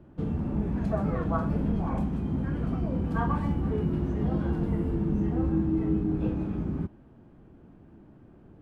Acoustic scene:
subway